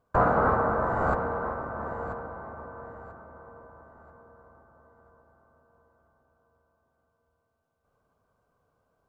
Rise effect
Este sonido se logró bajandole el pitch cierto porcentaje, ademas de agragarle una reverberación que simulara a que el sonido fue grabado en un espacio amplio, posteriormente, se invirtió completamente el sonido y se hizo un recorte al final ya que la ultima parte del sample no gustaba, y para que no hubiera picos, se le hizo un fade out.